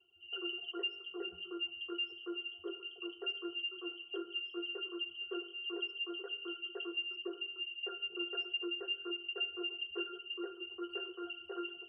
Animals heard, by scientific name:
Boana faber, Dendropsophus minutus, Physalaemus cuvieri, Scinax perereca, Sphaenorhynchus surdus